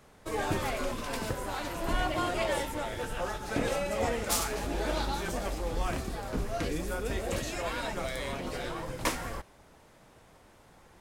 crowd ext medium backyard punk party in crowd1
backyard, crowd, ext, medium, party, punk